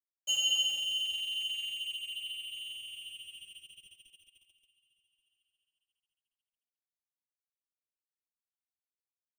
ornamental "manjeera" finger bells. A little over modulating in tone but still sounds pretty.
Ornamental manjeera